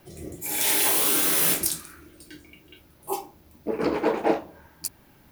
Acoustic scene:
restroom